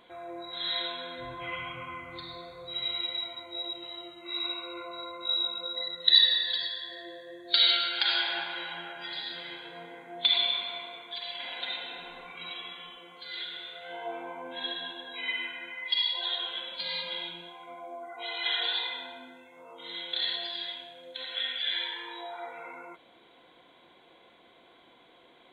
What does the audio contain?
Guitar Metallic Granulated
This could be used (for example) as a sci-fi bed or other background.
This sound was created using a guitar recording, modified with the USSS Tools for the pure data programme. I granulated it and did other things but I can't remember what.
fi, metallic, guitar, mysterious, sci-fi, sci, scifi